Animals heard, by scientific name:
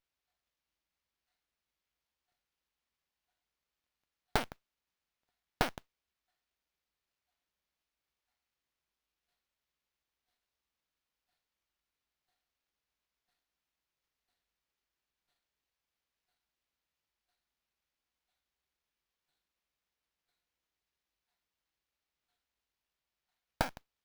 Isophya lemnotica